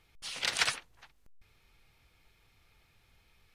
page turn sound effect
book turning sound effect